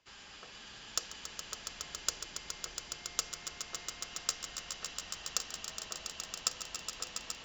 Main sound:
valve